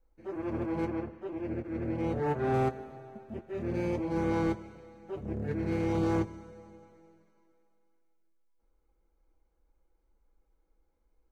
Playing The Double Bass Vibrato Style in FL Studio.
Smooth,Bassy,Soft,Hype,Dreamy